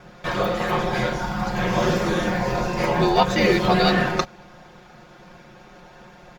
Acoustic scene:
crowded indoor